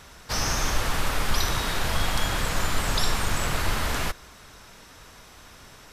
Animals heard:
Black-capped Chickadee, Black-throated Blue Warbler, Blackburnian Warbler, Hairy Woodpecker